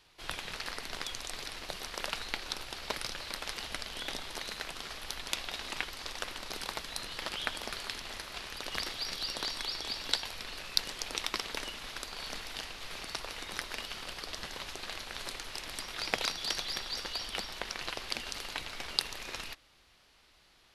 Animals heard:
Hawaii Amakihi, Iiwi